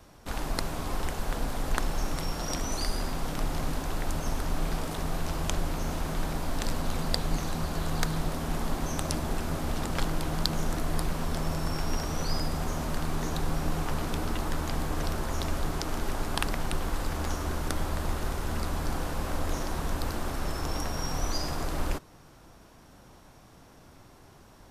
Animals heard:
Black-throated Green Warbler, Ovenbird, Red Squirrel